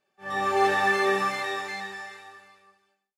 Healing 3 (Soothing Rinse)
An sound effect intended to evoke a sense of calm after a healing item in a video game is used. Could be used for lots of other things, though.
Produced in Ableton.
restore, heal-fx, video-game-heal-sound-effect, restore-sound-effects, healing-sound-effect, restore-sound, video-game-sound-effect, video-game-sound, heal-sound, video-game-sounds, heal, healing, healing-sound-effects, effects, restore-sounds, video-game-heal-sound, heal-sound-effect, healing-sound, healing-sounds, heal-sounds, restore-sound-effect, heal-sound-fx, video-game-heal